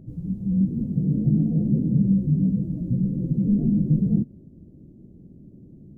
ambient - airflow howling
A mystic airflow recorded near a door in my house. At this time a strong breeze got through the opened window.
airflow, atmo, door, horror, howl, mystic, wind